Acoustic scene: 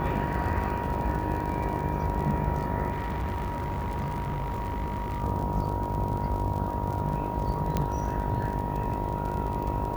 residential area